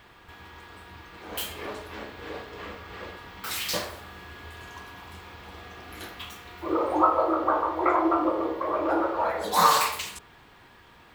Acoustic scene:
restroom